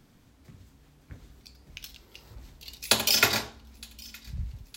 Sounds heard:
footsteps, keychain